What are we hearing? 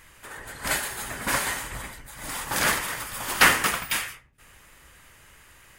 Store Shopping Cart Being Pushed
clink, checkout, crinkle